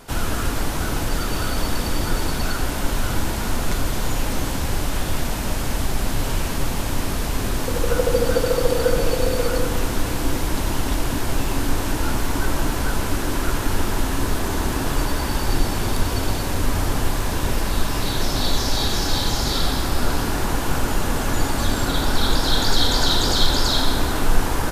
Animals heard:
American Crow, Blackburnian Warbler, Dark-eyed Junco, Ovenbird, Pileated Woodpecker